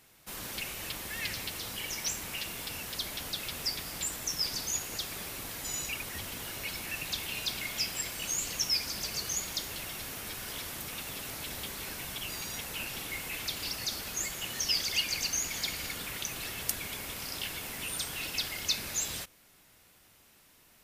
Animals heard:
White-bellied Go-away-bird, White-browed Sparrow-Weaver